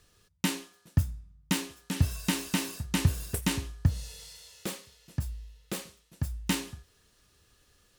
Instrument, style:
drum kit, funk